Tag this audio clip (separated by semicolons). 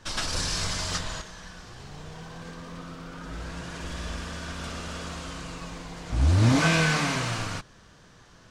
car; drive; engine; motor; starting